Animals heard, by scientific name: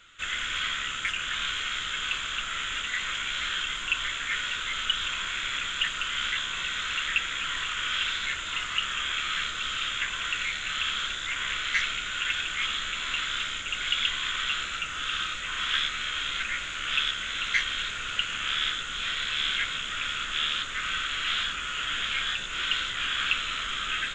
Boana bischoffi, Dendropsophus nahdereri, Scinax perereca, Sphaenorhynchus surdus